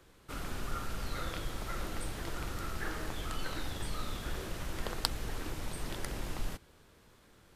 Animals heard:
American Crow, Red-winged Blackbird